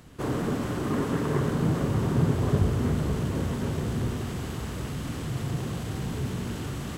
Large explosion - dynamite during a fiesta in the Sacred Valley, Cuzco, Peru. Long natural mountain echo.Recorded with a Canon s21s